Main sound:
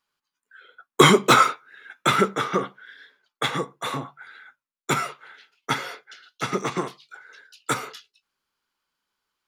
cough